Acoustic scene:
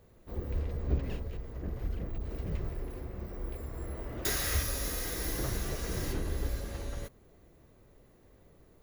bus